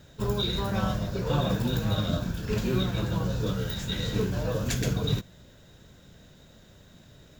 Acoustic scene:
crowded indoor